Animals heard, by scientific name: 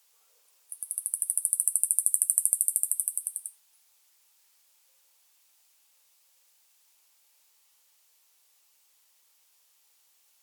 Microcentrum rhombifolium